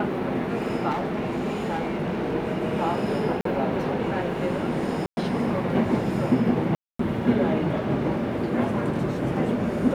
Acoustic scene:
subway